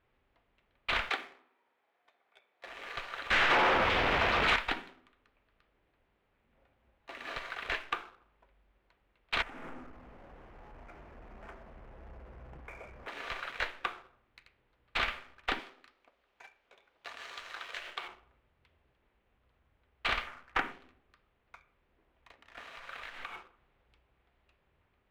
Kamera, kinofilmikamera / Camera, photo camera, film, shots, shutter, click, various speed, winding film, interior (Hasselblad 500 c/m)
Kinofilmikamera, järjestelmäkamera, laukaisuja eri valotusajoilla ja filmin kääntöjä. Sisä. (Hasselblad 500 c/m).
Paikka/Place: Suomi / Finland / Vihti
Aika/Date: 11.06.1981
Interior, Yleisradio, Yle, Valokuvaus, Filmi, Laukaus, Shoot, Soundfx, Laukoa, Film, Photo, Shot, Kamera, Tehosteet, Finland, Suljin, Shutter, Finnish-Broadcasting-Company, Camera, Photography, Suomi, Field-Recording